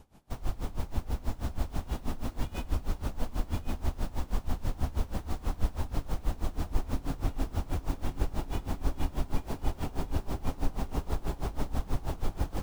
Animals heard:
Red-breasted Nuthatch